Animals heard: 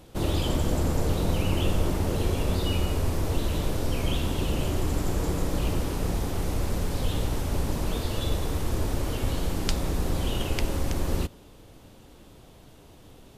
Red-eyed Vireo, Unknown